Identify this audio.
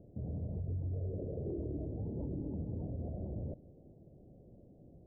Registro de paisaje sonoro para el proyecto SIAS UAN en la ciudad de Palmira.
registro realizado como Toma No 05-ambiente 2 parque de los bomberos.
Registro realizado por Juan Carlos Floyd Llanos con un Iphone 6 entre las 11:30 am y 12:00m el dia 21 de noviembre de 2.019
2, 05-ambiente, No, Proyect, Sonoro, Palmira, Of, Soundscape, Paisaje, Sounds, SIAS, Toma